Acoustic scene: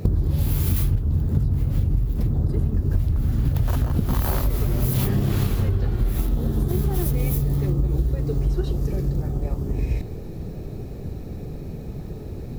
car